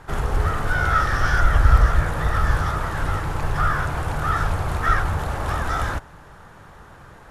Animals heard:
American Crow